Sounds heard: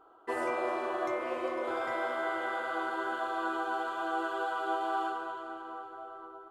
singing, musical instrument, human voice, music